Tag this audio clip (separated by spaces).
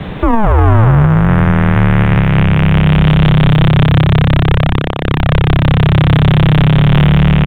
benjolin circuit electronic synth noise hardware analog